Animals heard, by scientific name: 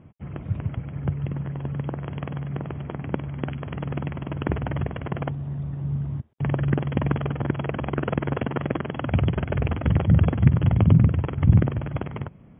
Tettigonia cantans